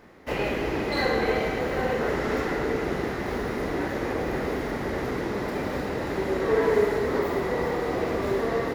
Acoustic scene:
subway station